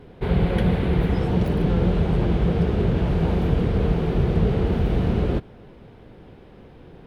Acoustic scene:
subway